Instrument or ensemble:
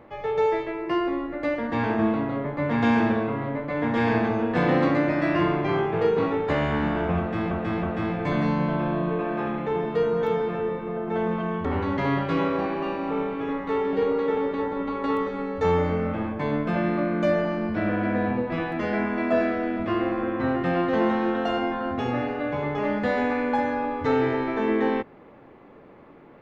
solo piano